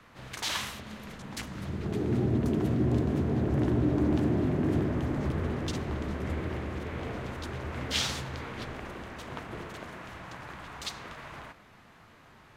hi-fi szczepin 01092013 below Legnicka street
01.09.2013: fieldrecording made during Hi-fi Szczepin. Performative sound workshop which I conducted for Contemporary Museum in Wroclaw. Sound of steps in underpass below Legnicka street in district Szczepin in Wroclaw. Recording made by one of workshop participant.
field-recording, Poland, Szczepin, underpass, Wroclaw